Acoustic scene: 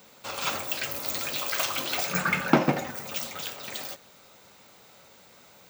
kitchen